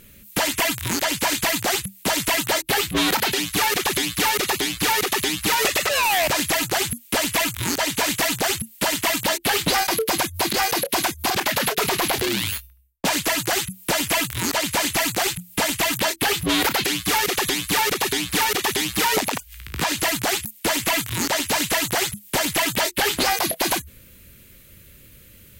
Comically typical 'FM From B' type wubs at 142 BPM
made for my 2019 track 'Knobhead' with Serum